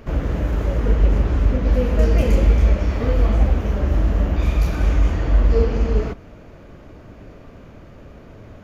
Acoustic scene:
subway station